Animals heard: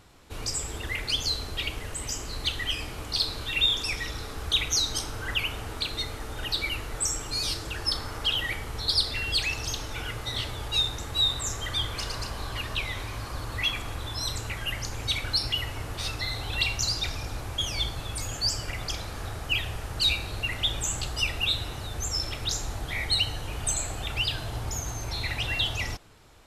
Eastern Towhee, Gray Catbird